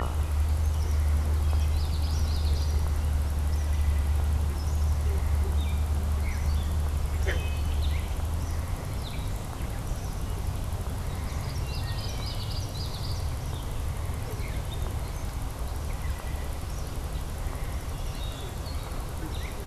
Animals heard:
Common Yellowthroat, Gray Catbird, Wood Thrush